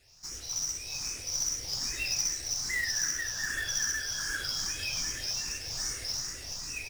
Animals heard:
Amazonian Barred-Woodcreeper, Amazonian Grosbeak, Buff-throated Woodcreeper, Grayish Mourner, Hauxwell's Thrush, Solitary Black Cacique